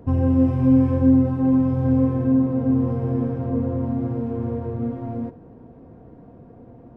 G Minor Chrush 4
Smooth, flowing synth pad sound.
minor, instrumental, reverb, dreamy, flowing, moody, haunting, music, atmosphere, loop, soundscape, synthesizer, background, g, smooth, ambience, synth